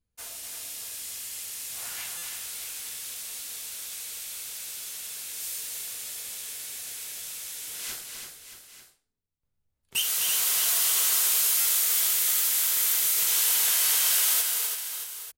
Using a plasma cutter to cut a metal plate in pieces.